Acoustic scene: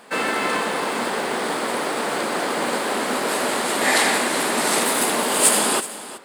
residential area